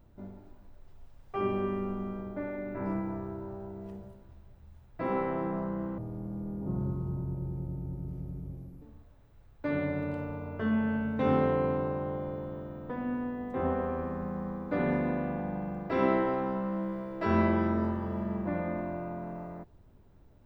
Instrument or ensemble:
solo piano